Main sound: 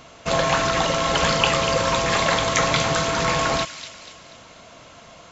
pump